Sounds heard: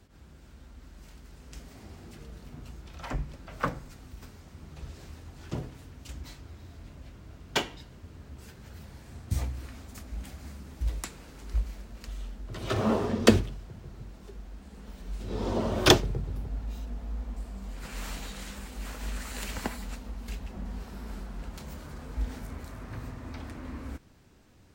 door open close, footsteps, light switch, wardrobe drawer open close